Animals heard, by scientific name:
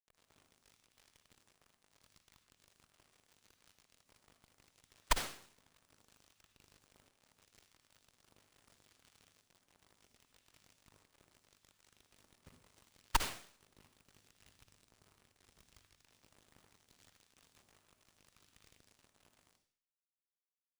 Poecilimon ornatus